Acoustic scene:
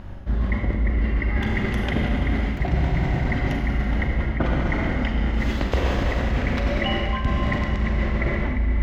car